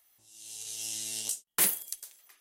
Compound edit to make a buzz...crack! Created for stage play requiring audible power failure cue.